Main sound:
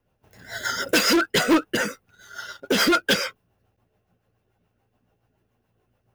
cough